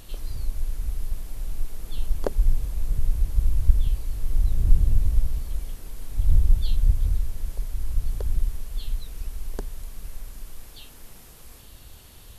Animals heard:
Hawaii Amakihi